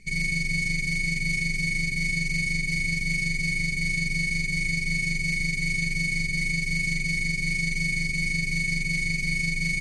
hypnotic texture simulating some weird machines running in background
ambience, ambient, atmosphere, backgroung, drone, electro, engine, experiment, film, fx, illbient, industrial, machine, noise, pad, sci-fi, score, soundeffect, soundscape, soundtrack, strange, suspence, texture, weird